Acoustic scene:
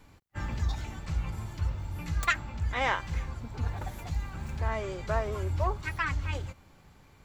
car